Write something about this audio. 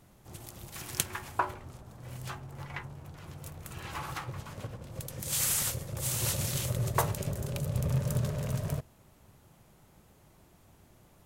Chiminea Fire
Burning dry pine needles in a ceramic chiminea. highway noise in background. Door opens and closes at end of recording. Recorded with a Rode Nt-4 microphone, Sound Devices MixPre preamp into a Sony Hi-Md recorder.
sound-effect, chiminea, fire, foley, burning